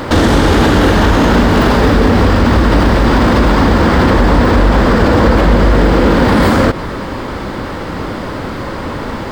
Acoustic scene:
residential area